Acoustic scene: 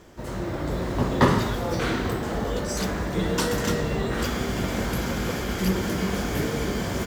cafe